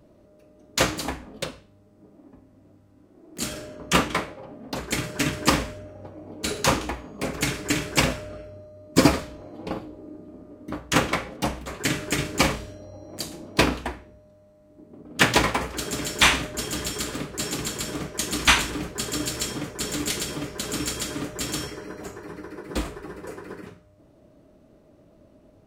pinball-full game
Full game on a 1977 Gottlieb Bronco Pinball machine. Recorded with two Neumann KM 184 in an XY stereo setup on a Zoom H2N using a Scarlett 18i20 preamp.
arcade, Neumann-KM-184, flipper, Zoom-H2N, pinball, bronco, game, Focusrite, bar-athmosphere, plunger, gameroom, Scarlett-18i20, bumper, Gottlieb